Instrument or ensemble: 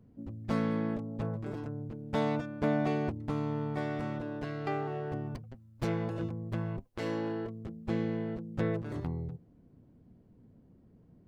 acoustic guitar